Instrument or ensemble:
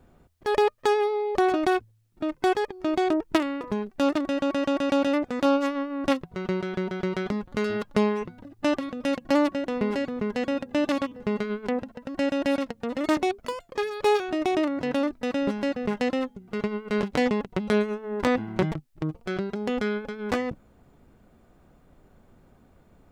acoustic guitar